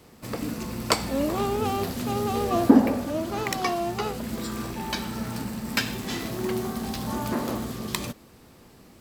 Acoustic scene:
restaurant